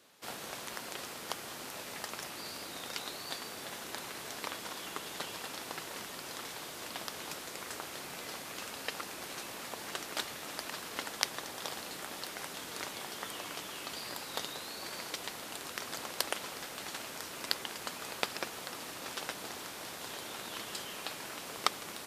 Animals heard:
Eastern Wood pewee, Veery